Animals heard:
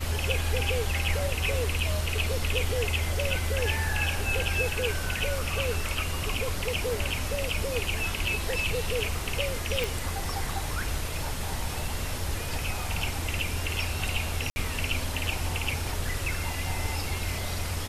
Southern Fiscal, Sulphur-breasted Bushshrike, Yellow-breasted Apalis